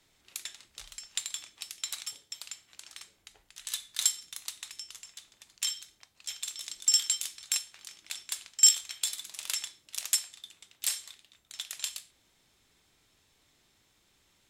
A stereo recording of a bunch of aluminium climbing gear jingling. Rode NT-4 > FEL battery pre-amp > Zoom H2 line in.